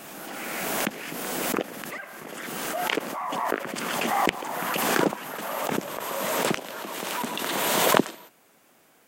20160327 01.steps.night.BP4025
Noise of steps approaching on dirt road, with dogs barking in background. Recorded at Bernabe country house (Cordoba, S Spain) using Audiotechnica BP4025 inside blimp, Shure FP24 preamp, PCM-M10 recorder.
dirt-road, field-recording, night, steps